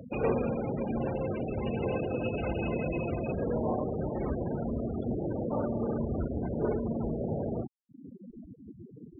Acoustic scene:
subway station